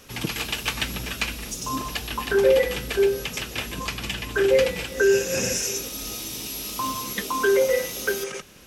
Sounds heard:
keyboard typing, phone ringing, vacuum cleaner